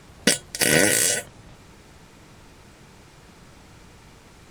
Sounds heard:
fart